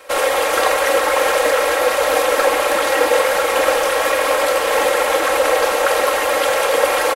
Morning on the Puntledge River during the November salmon run.
atmosphere, field, forest, nature, recording